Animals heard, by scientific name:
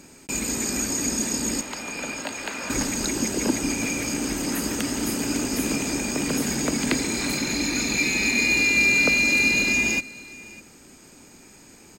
Quesada gigas